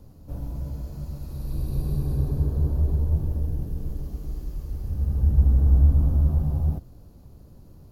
Tense creepy atmosphere - underground
Tense and creepy atmosphere in an cave like environment with a recurring breathing that gets each time more intense.
Atmosphere, Creepy, Horror, Spooky, Tense, Underground